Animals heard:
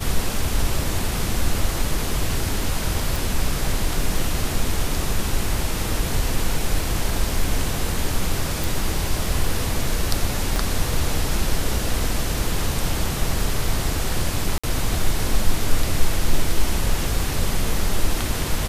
Mourning Dove